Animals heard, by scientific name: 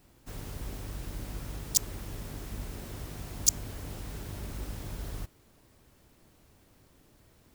Eupholidoptera schmidti